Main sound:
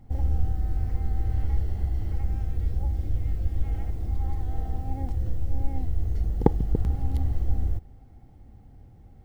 mosquito